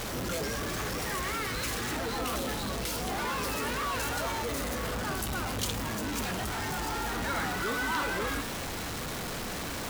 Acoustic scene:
park